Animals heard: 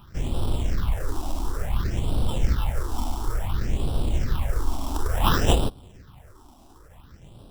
Eastern Wood pewee, Hermit Thrush, Red-eyed Vireo